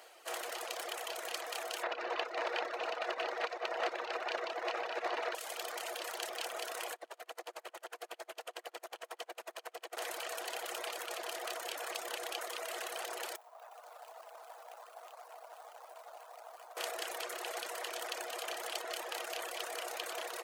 old ventilator at home.
device: zoom h2